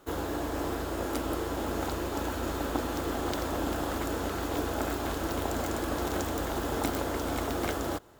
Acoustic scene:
kitchen